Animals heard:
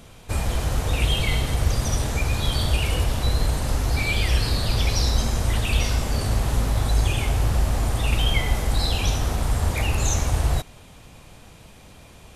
Gray Catbird, Red-eyed Vireo